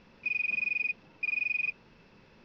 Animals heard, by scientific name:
Oecanthus pellucens